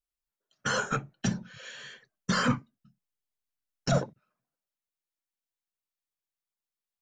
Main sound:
cough